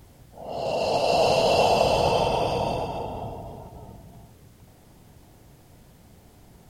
breathe out (6)
A single breath out
Recorded with AKG condenser microphone M-Audio Delta AP
human, air, breathing, breath